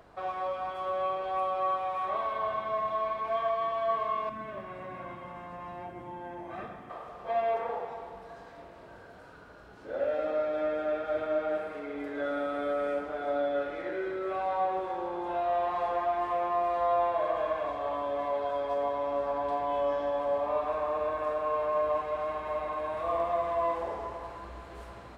2014/11/22 - Alexandria, Egypt
Muezzin call from a close street.
Pedestrians. Traffic.
Beginning missing.
ORTF Couple
Call, Muezzin